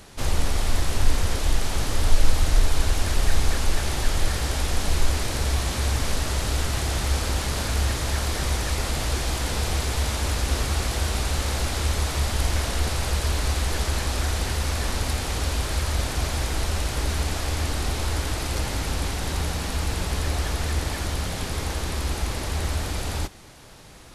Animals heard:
American Robin